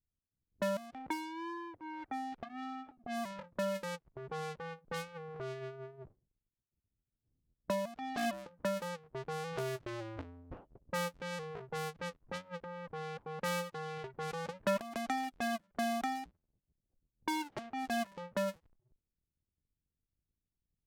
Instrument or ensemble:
acoustic guitar